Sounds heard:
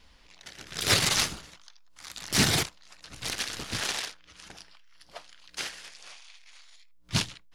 tearing